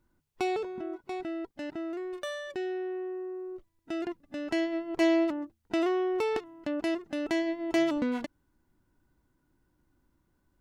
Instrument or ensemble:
acoustic guitar